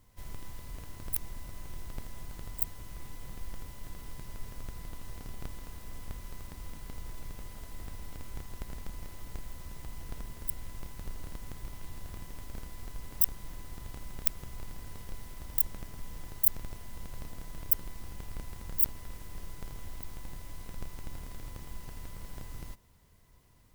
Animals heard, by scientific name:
Pholidoptera griseoaptera